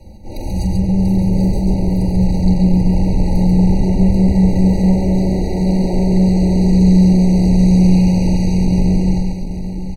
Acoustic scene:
street